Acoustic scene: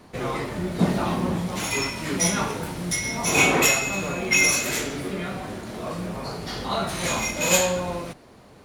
restaurant